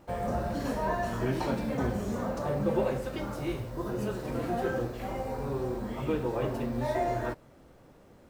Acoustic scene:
cafe